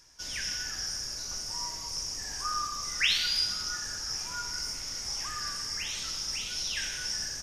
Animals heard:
Dusky-throated Antshrike, Screaming Piha, White-throated Toucan